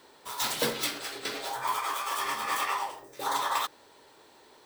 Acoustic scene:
restroom